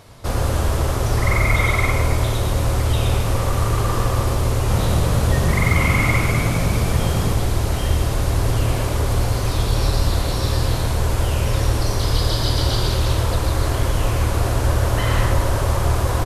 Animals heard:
Common Yellowthroat, Gray Catbird, Northern Waterthrush, Red-bellied Woodpecker